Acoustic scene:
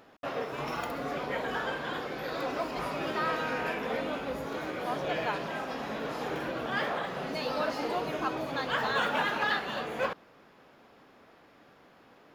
restaurant